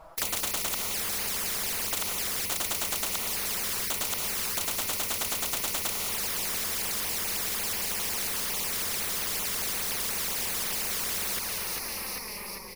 shoot gun shooting shot weapon firing military warfare army war rifle attack pistol sniper shooter fire machinegun